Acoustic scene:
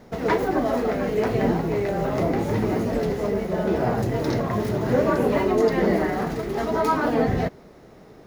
crowded indoor